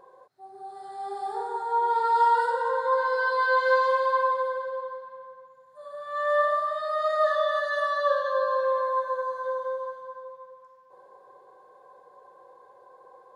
Angelic voice
Mysterious monophonic high pitch voice with reverb.
cinematic, female, vocal